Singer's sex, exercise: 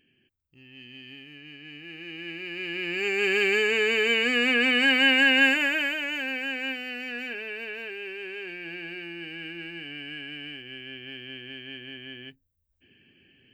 male, scales